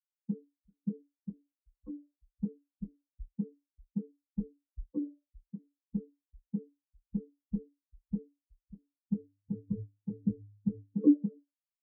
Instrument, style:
drum kit, jazz